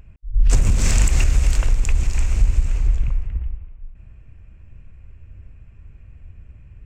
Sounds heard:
fire